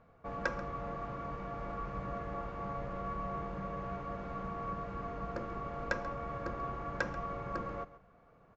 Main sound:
valve